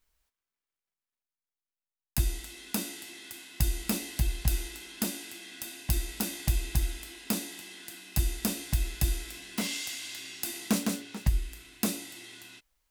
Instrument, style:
drum kit, rock